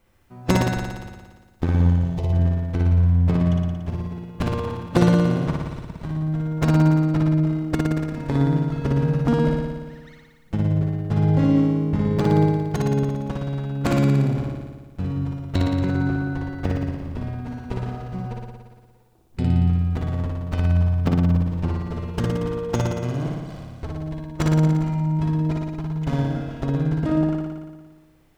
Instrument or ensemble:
acoustic guitar